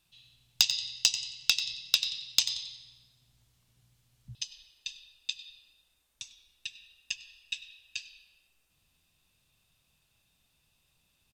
processed reverb drum sticks
Various processed hits from Zildjian drum sticks that came with Rock Band. Recorded through a Digitech RP 100. Various reverb settings.
domain, drum, drum-sticks, processed, public, reverb, stick, sticks